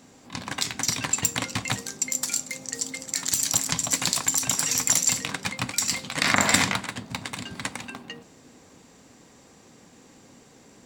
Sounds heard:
keyboard typing, keychain, phone ringing